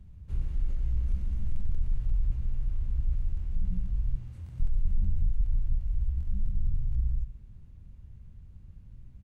s egg drop soup
Low frequency musical sequence with high frequency processed information.